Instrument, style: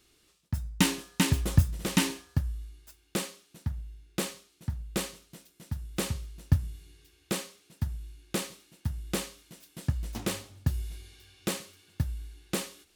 drum kit, funk